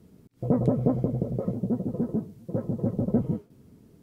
PLASTIC SHAKING 002
The source was captured at very close range with the Josephson C720 microphone through NPNG preamplifier and into Pro Tools via Frontier Design Group converters. Final edits were performed in Cool Edit Pro.
shake, shaking, flip, flex, clear, cd, shaker, wobbling, vibrating, vibrate, wobbly, flexed, flipping, thin, flexing, wobble, vibration, disk, disc, polycarbonate, plastic, vinyl, wobbler